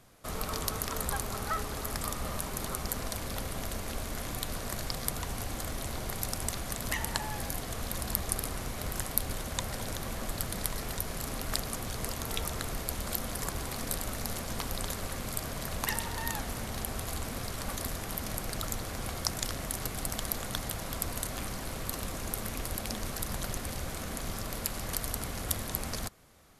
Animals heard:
Canada Goose, Wood Duck